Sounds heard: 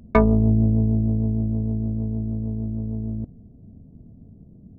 organ, keyboard (musical), musical instrument, music